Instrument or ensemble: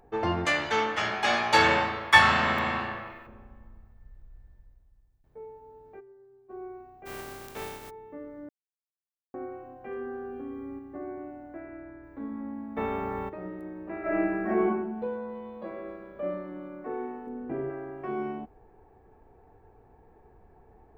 solo piano